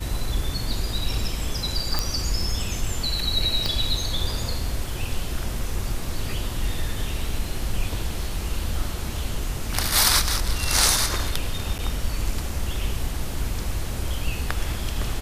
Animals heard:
Eastern Wood pewee, Hermit Thrush, Red-eyed Vireo, Winter Wren